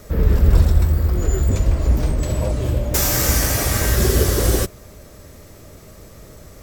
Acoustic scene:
bus